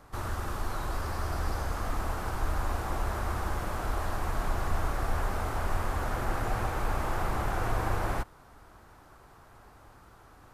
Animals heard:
Black-throated Blue Warbler